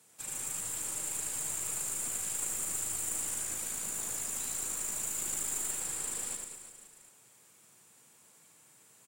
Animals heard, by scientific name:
Tettigonia cantans